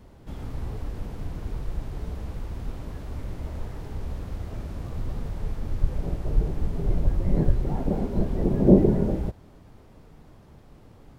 Here are some distant thunder sounds from a thunderstorm. Recorded from XVII distinct of Budapest by MP3 player, smoothed and normalized.